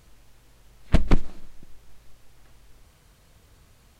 Some fight sounds I made...